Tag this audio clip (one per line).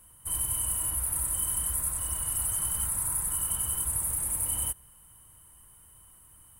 car
hungary
crickets
night
summer
cicades
passing-by